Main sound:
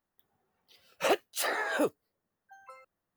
sneeze